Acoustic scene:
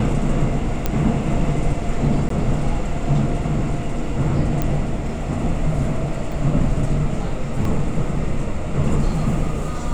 subway